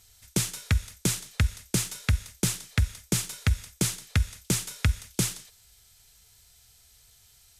RAW Drum Loop (174 BPM)
A drum loop created using Bitwig and third partie effects and processors. This loop can be used anywhere but would suit any Drum and Bass banger!
174, music, EDM, Drums, Drum-and-bass, DnB, Loop, BPM, electric-dance-music, electric, dance